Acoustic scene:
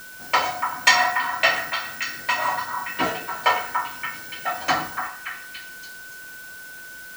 kitchen